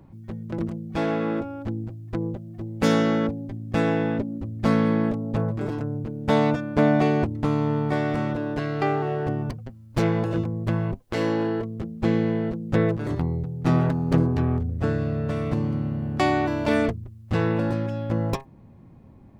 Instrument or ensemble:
acoustic guitar